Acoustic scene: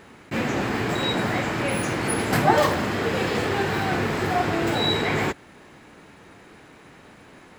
subway station